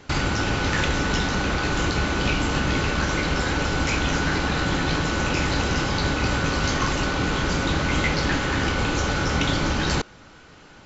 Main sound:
pump